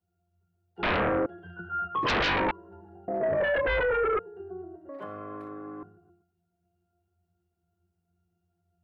Chromatic Scale on Keyboard